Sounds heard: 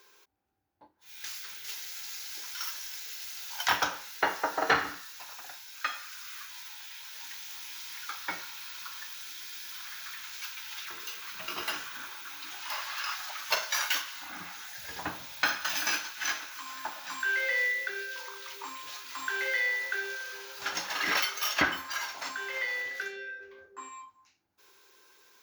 cutlery dishes, phone ringing, running water